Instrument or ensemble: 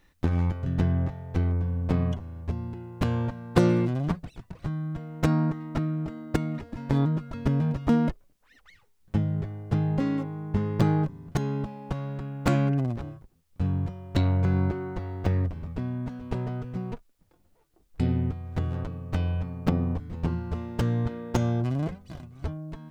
acoustic guitar